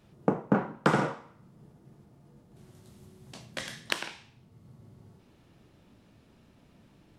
I set a hammer down on a variety of wooden surfaces, so that it could masquerade as someone setting down a big old fire axe in an audiodrama. (It does work to lower the pitch if you're looking for a bigger sound.) Mono recording, Zoom H4 internal mic.